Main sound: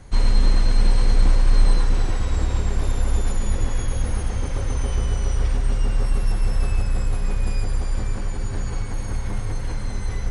washing machine